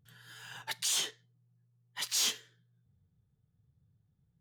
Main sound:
sneeze